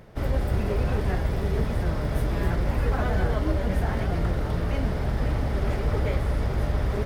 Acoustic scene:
bus